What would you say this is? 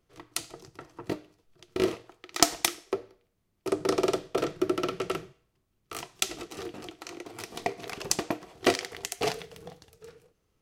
Here I'm cutting up a soda bottle with a serrated knife
bottle, soda, knife